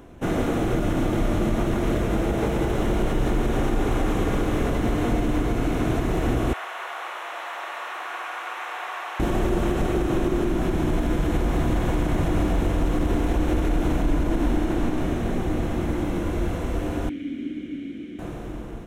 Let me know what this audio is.
Inertia, Woods, Crows.
Crows, Inertia, Woods